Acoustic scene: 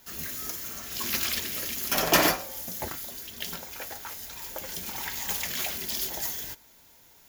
kitchen